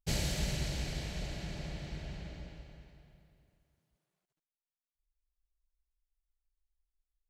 Plasma - Lazer Pistol Gun Shot 1
Sig Sauer P226 9mm gun shot altered to sound like a lazer/plasma pistol.